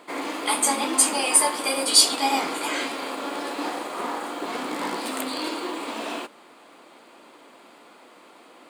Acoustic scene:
subway